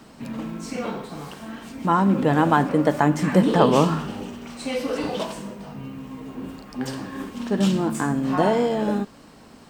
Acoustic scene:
crowded indoor